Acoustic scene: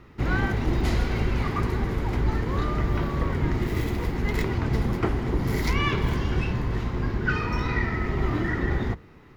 residential area